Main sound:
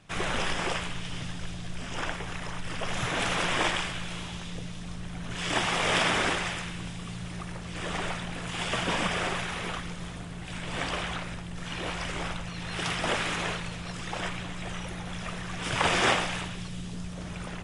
waves